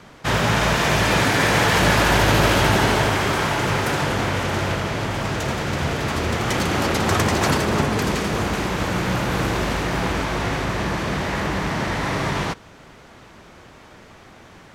traffic heavy throaty downtown Havana, Cuba 2008